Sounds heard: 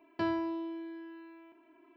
piano, keyboard (musical), musical instrument, music